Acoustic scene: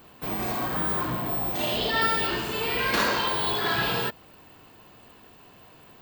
cafe